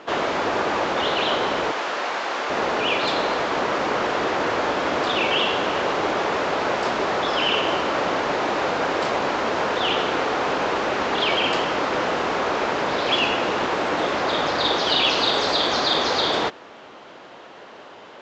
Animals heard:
Eastern Chipmunk, Ovenbird, Red-eyed Vireo